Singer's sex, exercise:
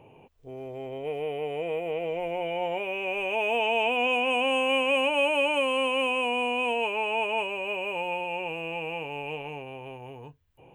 male, scales